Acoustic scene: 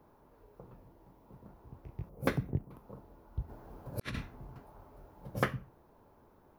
kitchen